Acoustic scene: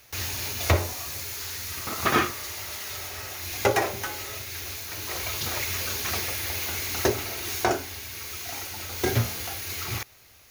kitchen